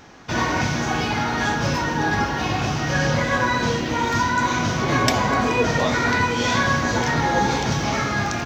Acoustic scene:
crowded indoor